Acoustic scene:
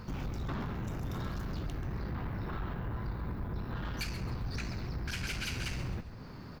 park